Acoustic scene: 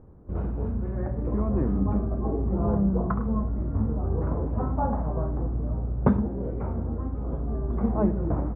restaurant